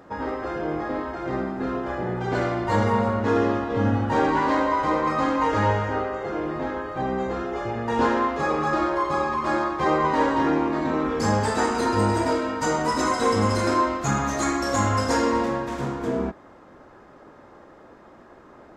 Orchestrion - I Can't Give You Anything
Orchestrion from "Imhof and Mukle 1895, Vöhrenbach, Black-Forest, Germany plays "I Can't Give You Anything But Love" by Jimmy McHugh.
Recorded in the "Deutsches Musikautomatenmuseum Bruchsal"
Recording: Tascam HD-P2 and BEYERDYNAMIC MCE82;